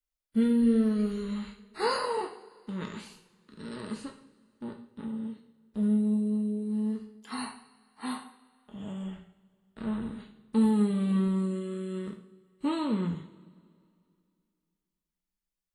Reacs Girl3
Humm, mmm, Girl, reacs